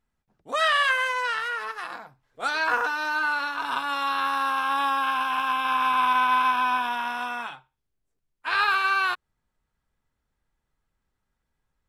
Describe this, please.
Iwan Gabovitch - Scream
Scream of pain, falling or other emotions of a character in a war video game.